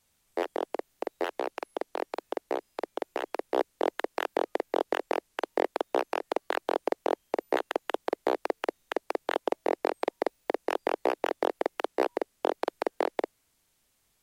bogo sort
Sound demonstration of the Slow Sort algorithm with an array of 100 components.